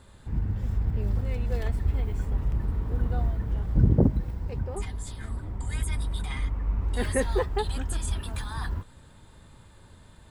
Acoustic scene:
car